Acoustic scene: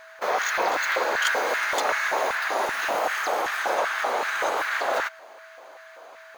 street